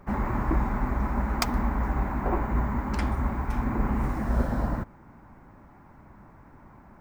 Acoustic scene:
residential area